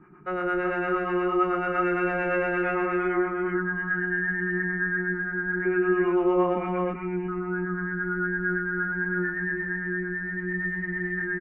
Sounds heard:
singing, human voice